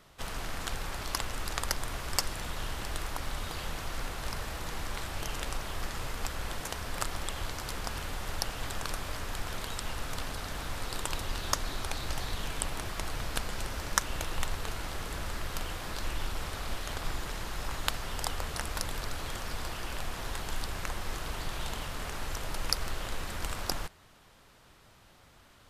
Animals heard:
Ovenbird, Red-eyed Vireo